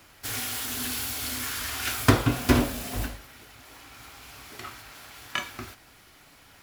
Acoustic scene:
kitchen